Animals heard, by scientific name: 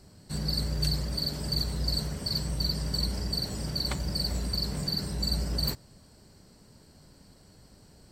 Gryllus pennsylvanicus